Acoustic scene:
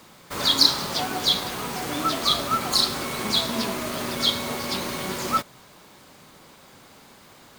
park